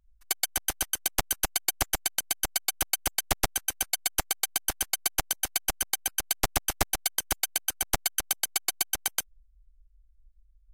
hg beat glitch 8Hz 001
A 120 bpm loop made in Hourglass from various files read as raw audio data.
120-bpm, 120bpm, glitch, Hourglass, loop, noise, percussion